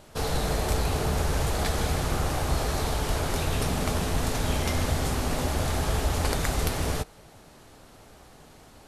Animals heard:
unidentified bird